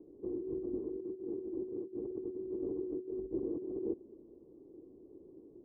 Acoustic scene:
car